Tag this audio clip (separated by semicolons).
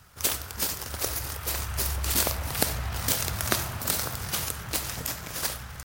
foley; walk; outside